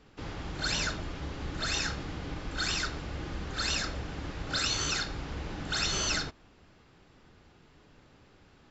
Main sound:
slide rail